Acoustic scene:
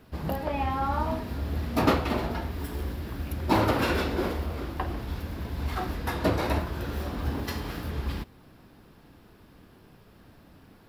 restaurant